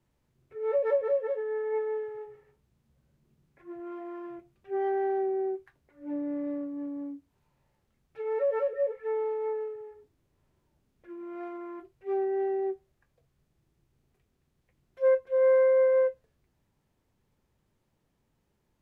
The good the bad & the ugly 02
This is take two of El Condor Pasa.
It may be slightly muffled as the recorder we used ( a Sony PCM-D50 ) had 'A Windcutter' on it, and that blocks the wind from affecting the recording, and also blocks some of the sound.
My Apologies, but enjoy!